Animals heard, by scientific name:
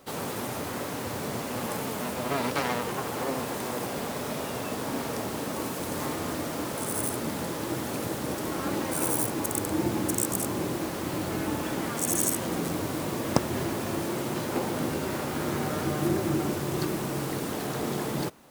Omocestus raymondi